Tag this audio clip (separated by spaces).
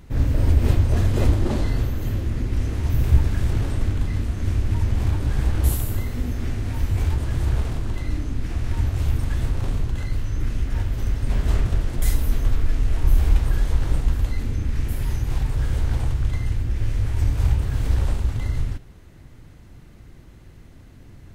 freight audio-technica locomotive airhorn railroad jecklin field-recording diesel helicopter train horn